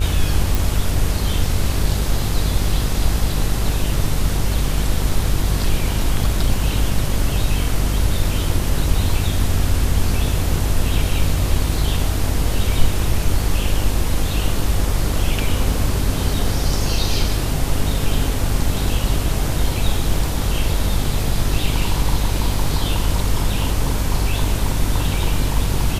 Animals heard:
Blue Jay, Chestnut-sided Warbler, Red-eyed Vireo, Yellow-bellied Sapsucker